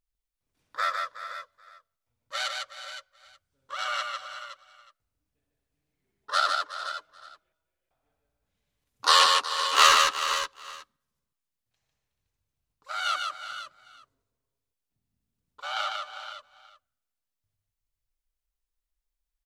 Raven Caw
A raven close mic'd using an sE Electronics large diaphragm condenser into a Zoom H6n. Lots of takes and variations of the raven's cawing.
bird, birds, birdsong, caw, crow, nature, raven